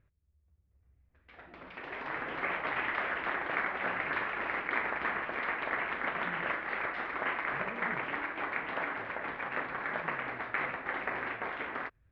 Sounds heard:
applause, human group actions